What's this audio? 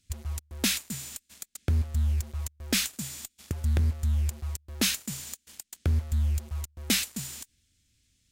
TR-606 (Modified) - Series 2 - Beat 05
Beats recorded from my modified Roland TR-606 analog drummachine
Analog, Beats, Circuit-Bend, Drum, Electronic, TR-606